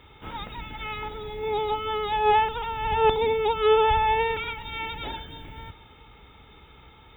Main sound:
mosquito